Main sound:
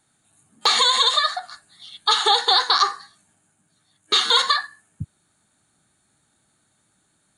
laughter